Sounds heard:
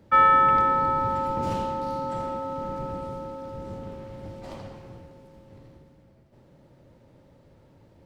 percussion, musical instrument, music